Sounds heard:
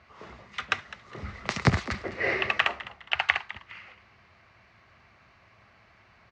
keyboard typing